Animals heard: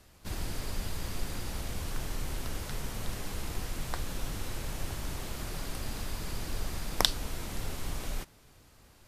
Dark-eyed Junco